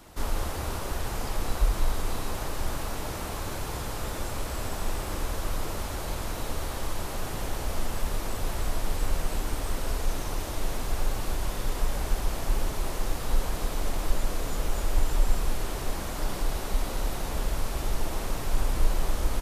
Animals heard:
Golden-crowned Kinglet, Mountain Chickadee